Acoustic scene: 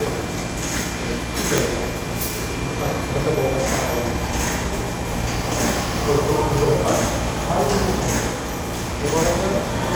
subway station